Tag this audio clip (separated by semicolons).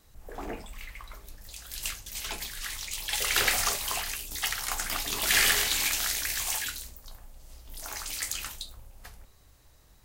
clean; cleaning; dust-cloth; dustcloth; extracted; water